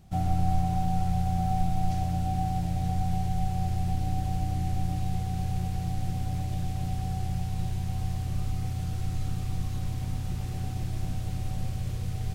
Cymbal Swell 108
bowed cymbal swells
Sabian 22" ride
clips are cut from track with no fade-in/out.
ambiance, ambient, atmosphere, bowed-cymbal, overtones, Sabian, soundscape